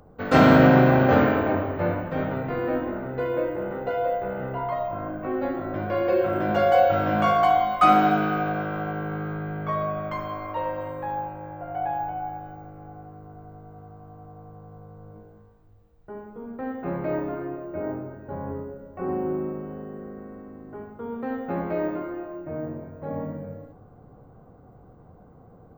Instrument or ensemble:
solo piano